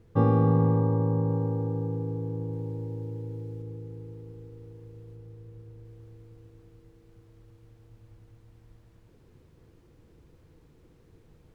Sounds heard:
acoustic guitar, strum, guitar, plucked string instrument, musical instrument, music